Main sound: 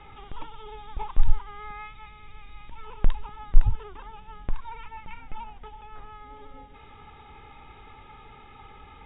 mosquito